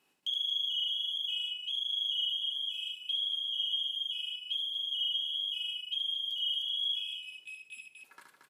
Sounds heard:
alarm